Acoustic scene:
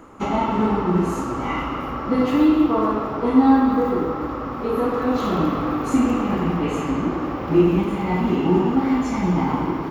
subway station